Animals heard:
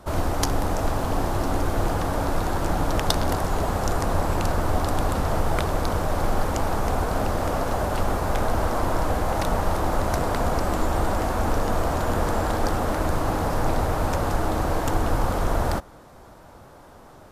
Blackburnian Warbler